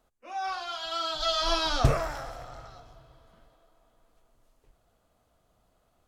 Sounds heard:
screaming, human voice